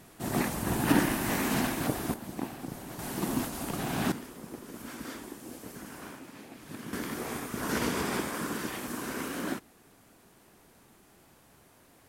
Snowboard Slide Loop Mono 02
Snowboard - Loop.
Other Snowboard loops:
Gear: Tascam DR-05.
field-recording, glide, gliding, ice, loop, slide, sliding, snow, snowboard, winter, winter-sport